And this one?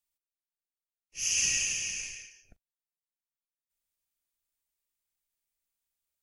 Just a quick "shh" sound. Good for starting something off.